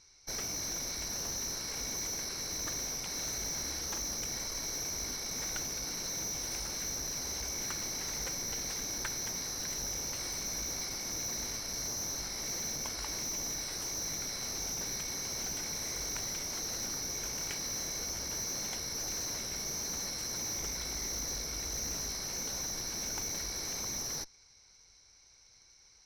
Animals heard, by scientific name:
Physalaemus cuvieri